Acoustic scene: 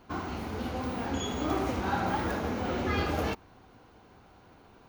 crowded indoor